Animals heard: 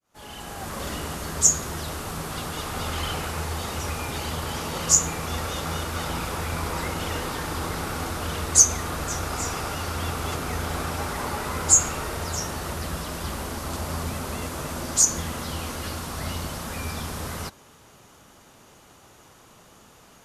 Rufous-capped Warbler